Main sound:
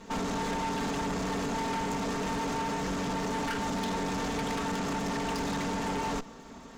pump